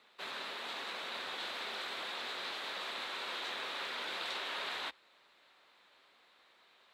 Lluvia audio original
Sonido de lluvia grabada mientras caía sobre el techo de láminas de latón de una casa campestre. El audio está sin editar.
rain, relax, lluvia